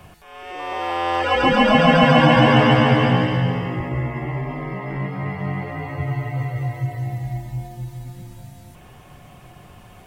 Space Whirr
A very weird sound I stretched and manipulated of my computer mic giving off some kind of feedback. I thought it might be cool as a spaceship or sci-fi sound effect.
computer, effect, error, fantasy, glitch, laser, mic, sci-fi, scifi, space, Spaceship, weird